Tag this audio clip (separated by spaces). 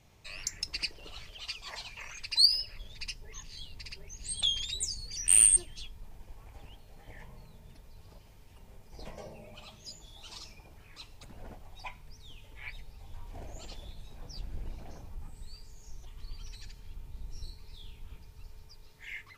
birds field-recording donana nature summer